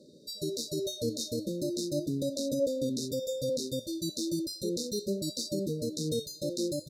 200 bpm-ed stupid loop (8bit style) originaly made for hardtek